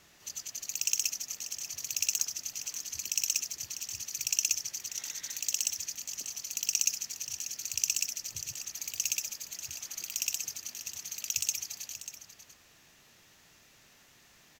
Night sounds in an Indian forest
ambience, location, sound